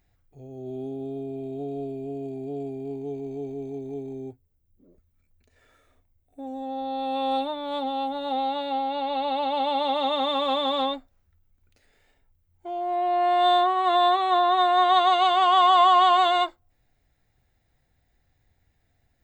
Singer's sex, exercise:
male, long tones